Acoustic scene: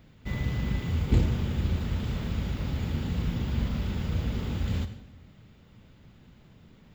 street